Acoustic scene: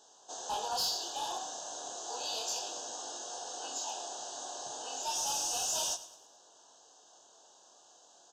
subway